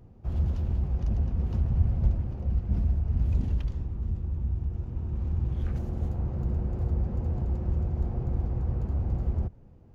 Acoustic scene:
car